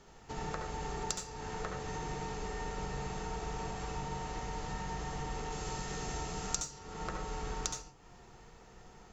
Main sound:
valve